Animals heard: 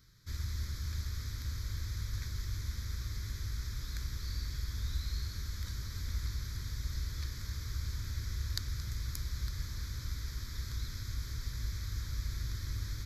Eastern Wood-Pewee